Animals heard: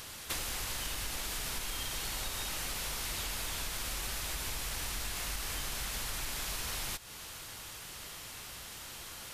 Hermit Thrush